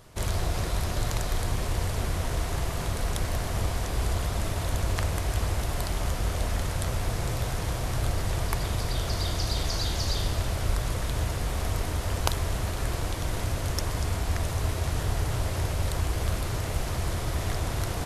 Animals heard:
Ovenbird